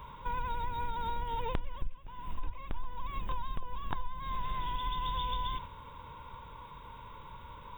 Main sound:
mosquito